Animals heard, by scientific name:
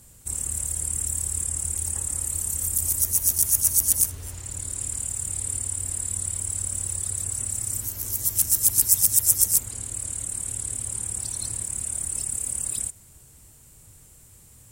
Pseudochorthippus parallelus